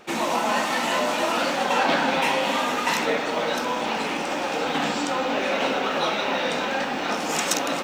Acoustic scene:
cafe